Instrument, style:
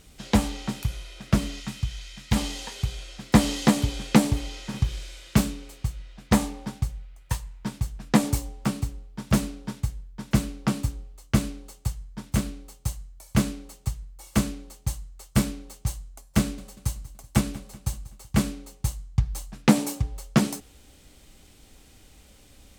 drum kit, rock